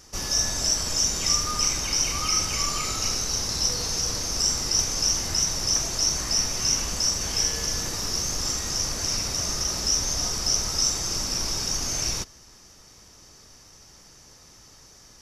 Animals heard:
Black-throated Antbird, Cinereous Tinamou, Hauxwell's Thrush, Undulated Tinamou, White-winged Becard